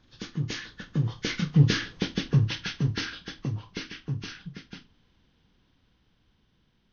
Loop 2 12 boom&pop (90bpm)
I recorded myself beatboxing with my Zoom H1 in my bathroom (for extra bass)
This is a beat at 90bpm with plenty of boom and pop.
boomy, pop, loop, Dare-19, rhythm, rhythmic, 90bpm